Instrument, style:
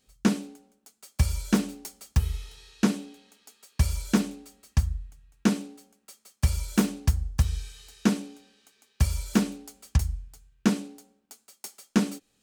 drum kit, hiphop